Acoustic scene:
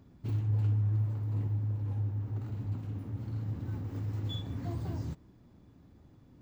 bus